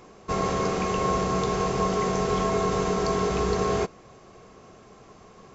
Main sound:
pump